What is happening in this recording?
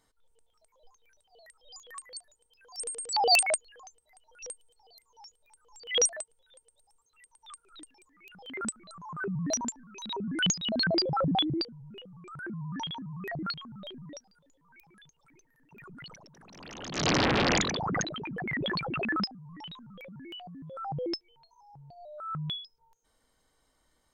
Using modules through Analog Heat.